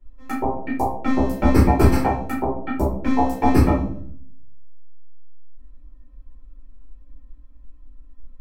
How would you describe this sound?
Bou game
Video game music.
Merci